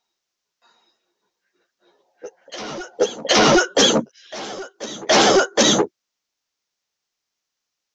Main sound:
cough